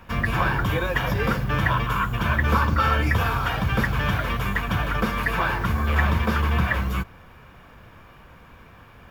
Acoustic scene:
car